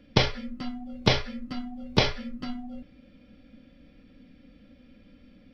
Live Loop 006a 90bpm
Sample of one of the sections where me and Joana played together. I choose one of the 'best played' parts and made it loopable.
For these recordings we setup various empty cookie cans and we played drummers using 2 pens or little sticks.
Recorded with a webmic.
Joana also choose the name for these sessions and aptly called it "The Bing Bang Bong Band"
Recorded with a webmic on 6 Dec 2011.
loop, rhythm, child, percussion, loopable, playing, can